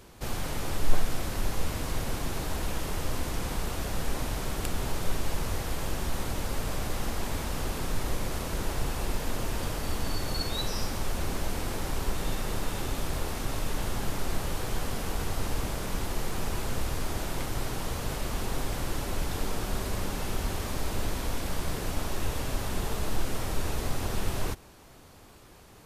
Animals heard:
Black-throated Green Warbler